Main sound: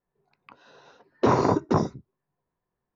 cough